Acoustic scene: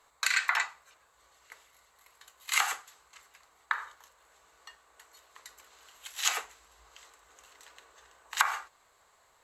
kitchen